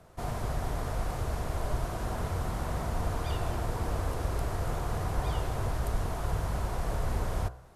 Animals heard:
Yellow-bellied Sapsucker